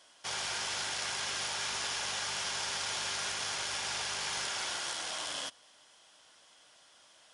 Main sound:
power drill